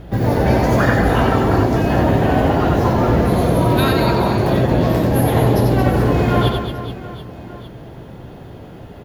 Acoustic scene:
crowded indoor